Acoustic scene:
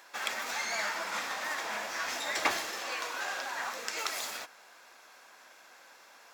crowded indoor